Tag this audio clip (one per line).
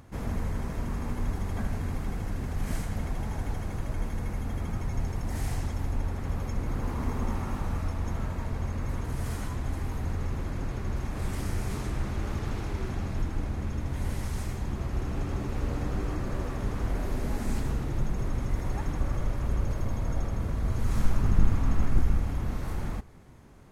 ambience
ambient
atmosphere
field-recording
macao
soundscape